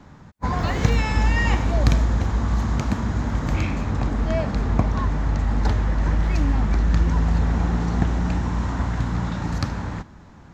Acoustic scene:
residential area